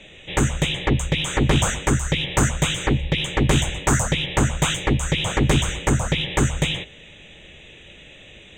A simple loop @ 120 bpm created using sounds from this pack by copyc4t.
Cut out small interesting portions of copyc4t's sounds in Audacity, applied a low cut filter to remove anything below 100Hz and, in some cases, a fade-out.
These tiny sounds were then loaded into ReDrum in Reason and created a simple pattern (only 3 sounds). Some of the sounds were sent through effects: Digital Reverb, Scream4Distortion bitcrusher, Aligator sequenced filter.
All the sounds used for this loop came from this sample by copyc4at